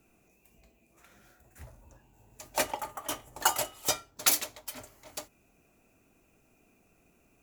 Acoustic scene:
kitchen